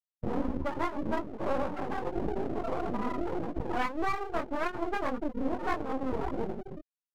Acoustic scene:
restaurant